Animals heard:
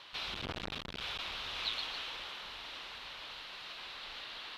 Eurasian Skylark